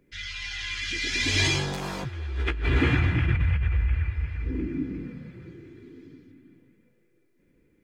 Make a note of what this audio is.
Trailer hit 9
Industrial Sounds M/S Recording --> The recorded audio is processed in logic by using different FX like (reverse/reverb/delay/all kinds of phasing stuff)
Enjoy!
cinema, effect, garage, woosh, hits, fx, effects, film, sound, boom, design